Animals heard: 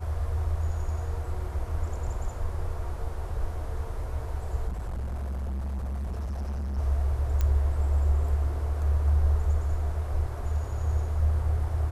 Black-capped Chickadee